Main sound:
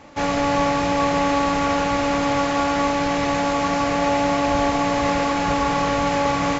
fan